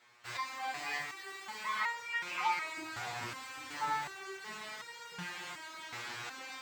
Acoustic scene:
park